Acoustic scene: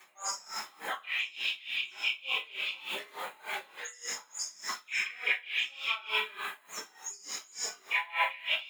park